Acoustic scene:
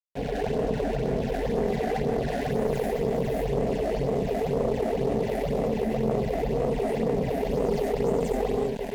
subway